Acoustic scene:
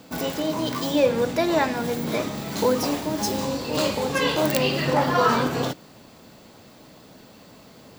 cafe